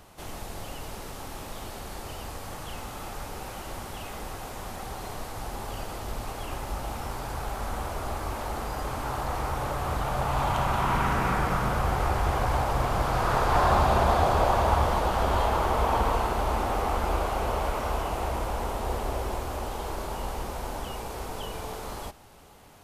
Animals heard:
American Robin, Pacific-slope Flycatcher